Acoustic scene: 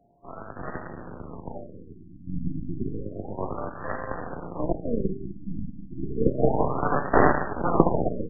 cafe